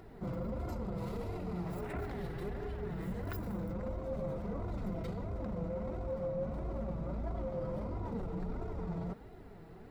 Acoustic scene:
bus